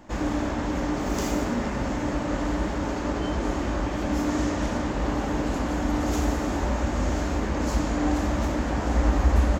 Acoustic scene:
subway station